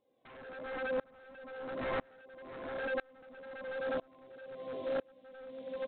music heard in the distance